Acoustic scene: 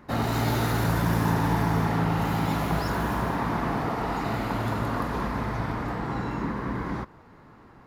residential area